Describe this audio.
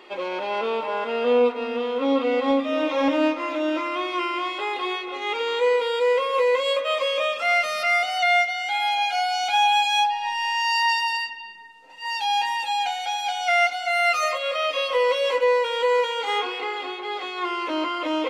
Baroque Phrases on Violin. Improvising on the Whole G Major Scale going Up and Down.